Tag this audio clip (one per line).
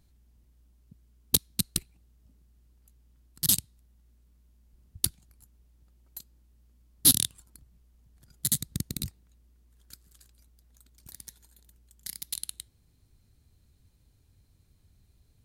foley
handcuff